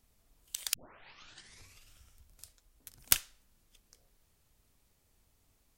Scotch tape
Measuring out a piece of tape and tearing it off the roll
rip, scotch, tape